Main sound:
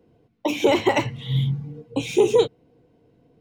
laughter